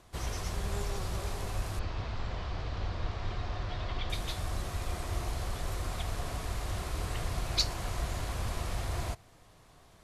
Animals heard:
Red-winged Blackbird